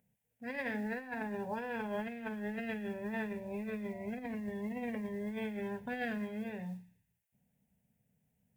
cute munching
may be useful for some character enjoying his meal